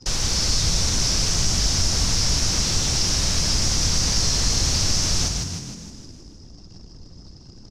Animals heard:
Black-throated Green Warbler